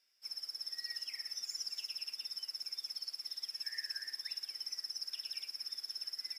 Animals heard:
African Bare-eyed Thrush, Slate-colored Boubou